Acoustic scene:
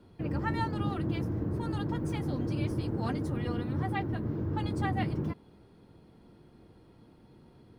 car